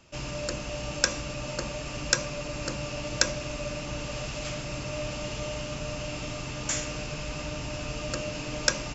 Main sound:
valve